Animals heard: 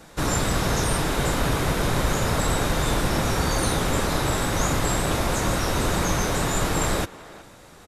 Steely-vented Hummingbird